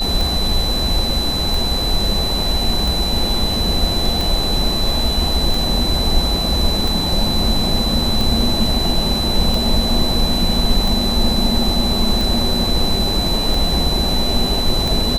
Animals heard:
Red-breasted Nuthatch